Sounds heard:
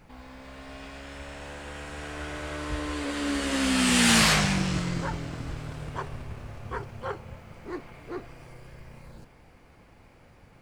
motorcycle, engine, motor vehicle (road), vehicle